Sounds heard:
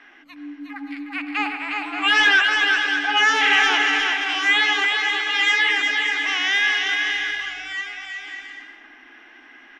crying and sobbing, human voice